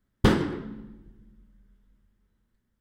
EQ'ed and processed C1000 recording of a metal trolly hits. I made various recordings around our workshop with the idea of creating my own industrial drum kit for a production of Frankenstein.
drum, high, hit, metal, metallic, percussion, percussive, pitch, ting